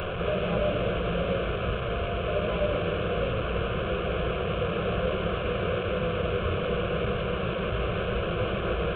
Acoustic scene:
subway